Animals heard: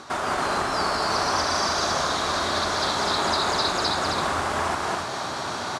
Black-throated Blue Warbler, Ovenbird, Red-eyed Vireo